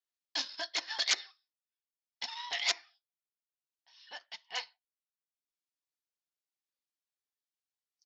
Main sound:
cough